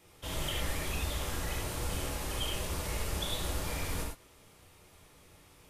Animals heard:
Black-headed Grosbeak